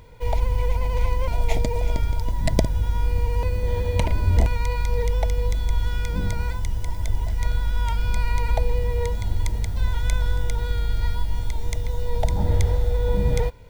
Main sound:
mosquito